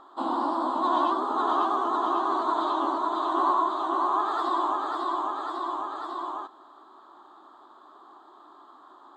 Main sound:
singing